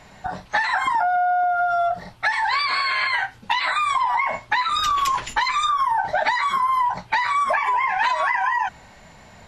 Howl Bark Whine
This is a digital field recording of my four dogs crying and howling. I used an Olympus Digital Voice Recorder VN-6200PC
bark, bulldog, cry, dog, dogs, howl, howling, poodle, whine